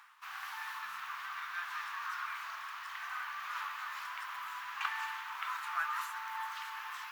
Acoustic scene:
crowded indoor